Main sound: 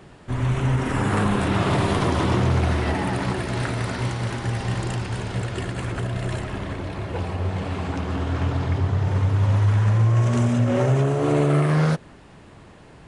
car